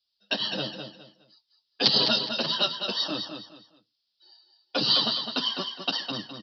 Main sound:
cough